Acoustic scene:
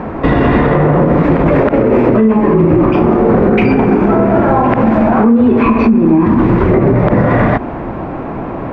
elevator